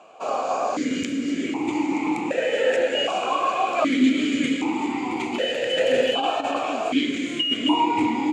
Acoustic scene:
subway station